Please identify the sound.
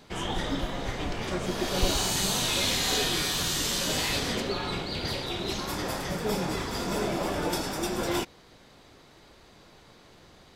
General ambient (featuring a band of Gnawa musicians) recorded from a roof of the Fez Medina.
Zoom H2
16 bit / 44.100 kHz (stereo)
Fez, Morocco - february 2010